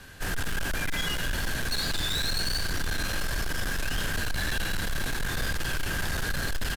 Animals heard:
Eastern Wood pewee, Great Crested Flycatcher, Red-eyed Vireo, Winter Wren, Wood Thrush